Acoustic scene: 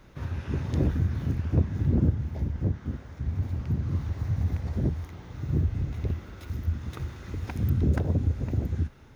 residential area